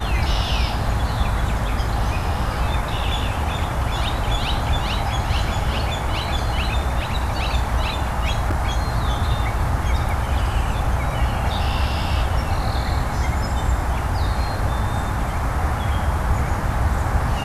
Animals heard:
Black-capped Chickadee, Gray Catbird, Northern Flicker, Red-winged Blackbird, Song Sparrow, Tufted Titmouse, White-breasted Nuthatch